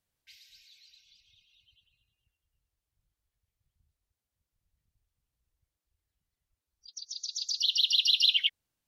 A mono field recording of a finch singing. You can hear some other finches in the background.
bird, finch